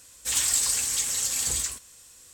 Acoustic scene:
kitchen